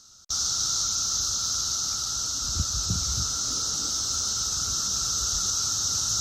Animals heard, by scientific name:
Magicicada cassini